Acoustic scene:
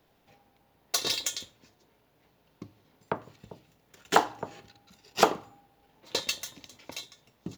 kitchen